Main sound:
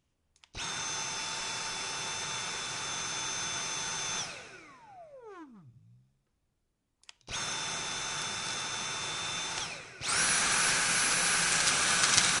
vacuum cleaner